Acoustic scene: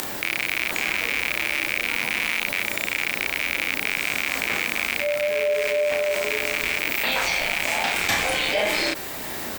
elevator